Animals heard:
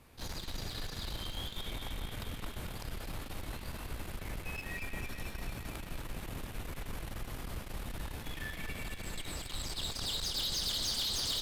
Black-and-white Warbler, Eastern Wood pewee, Ovenbird, Wood Thrush